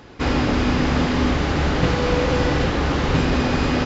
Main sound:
slide rail